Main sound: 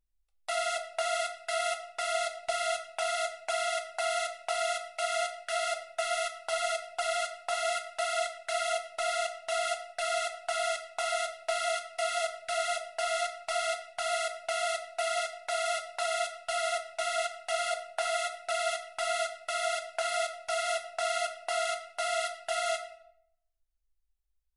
alarm